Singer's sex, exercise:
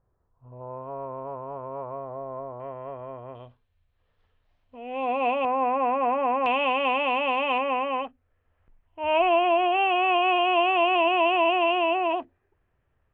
male, long tones